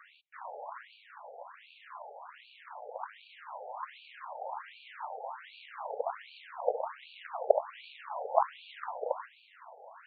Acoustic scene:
street